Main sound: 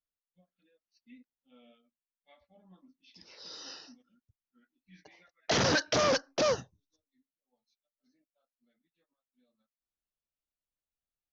cough